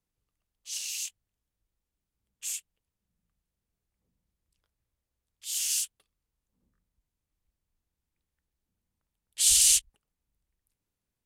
Asking for silence
Shhh, Silence